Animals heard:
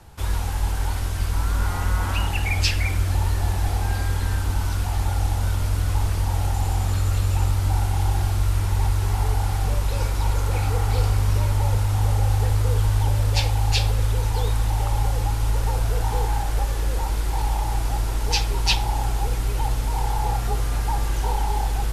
Common Bulbul, Northern Puffback, Red-eyed Dove, Ring-necked Dove